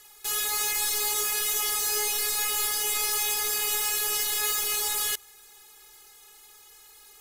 ind white noise robotic echo
Independent channel stereo white noise created with Cool Edit 96. Echo effect applied to simulate a vocoder-like sound.
noise, stereo